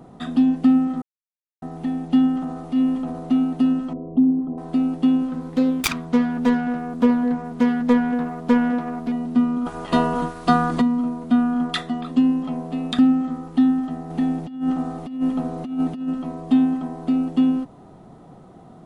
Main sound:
guitar